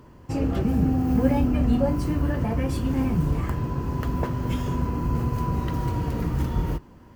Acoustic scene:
subway